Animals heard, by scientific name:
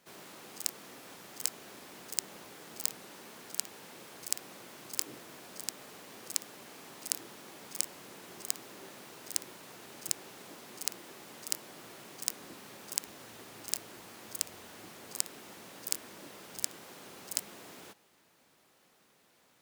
Ctenodecticus major